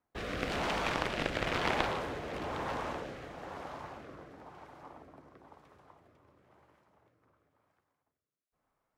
auto car passby slow on snow crunchy